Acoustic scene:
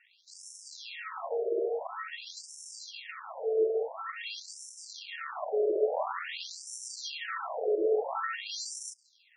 street